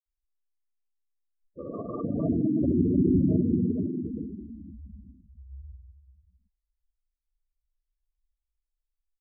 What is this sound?
Monster growl Reverb
Here is the same monster growl but with reverb applied using Avid Space in Protools for a monster growl to sound as if it is in a cave.
If you use this I would for you to send me your work!
Growl, Monster, Roar, Creature